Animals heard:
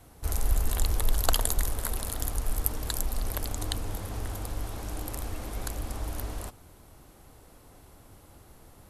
Downy Woodpecker